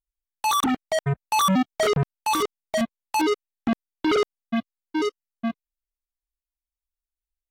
1sujkowski cim2010
In this song, i've began with some sound generated with the software audacity with a square signal that i've sliced into several parts. Next, I have changed the scale for some of them in order to get a sound like an 8-bit music (chiptune).
8bit, chiptune